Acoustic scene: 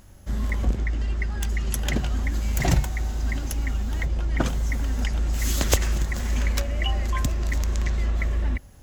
car